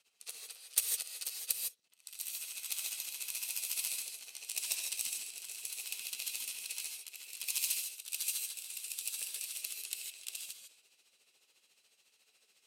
FX PEPPER MILL SHAKING
Shaking a pepper mill, sounds of whole pepper grains inside, medium quantity. Recorded with a Tascam Dr-40
kitchen, mill, pepper, percussive, shake, shaking, wood, wooden